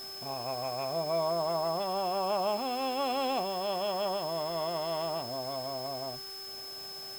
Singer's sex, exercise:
male, arpeggios